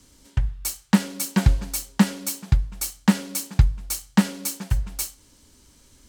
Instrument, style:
drum kit, jazz